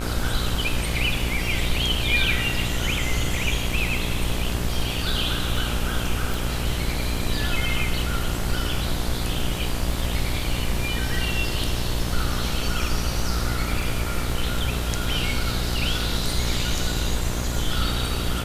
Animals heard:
American Crow, Black-and-white Warbler, Chestnut-sided Warbler, Ovenbird, Red-eyed Vireo, Rose-breasted Grosbeak, Wood Thrush